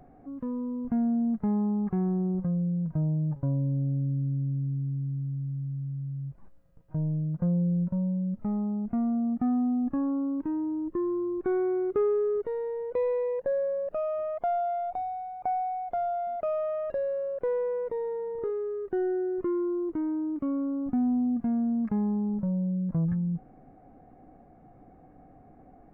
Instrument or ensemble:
electric guitar